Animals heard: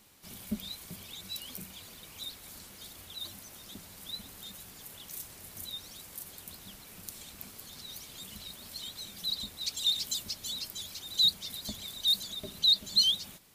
Red-billed Firefinch